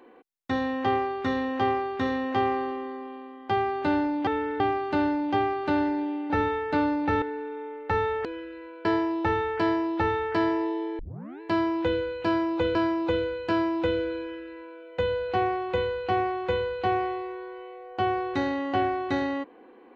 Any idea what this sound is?
Circle Of Fifths starting from Middle C to c